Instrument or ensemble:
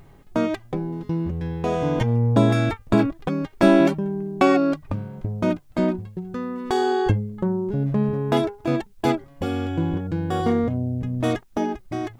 acoustic guitar